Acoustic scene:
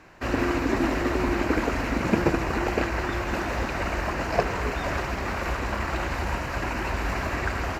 park